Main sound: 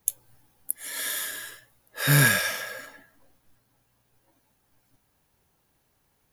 sigh